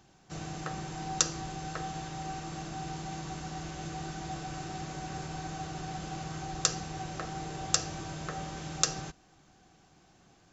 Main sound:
valve